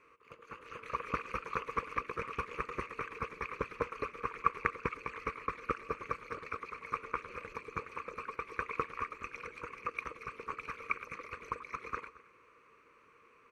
Shaking of glass water bottle. Recorded using mono microphone and ensemble. No post processing
00-M002-s14, glass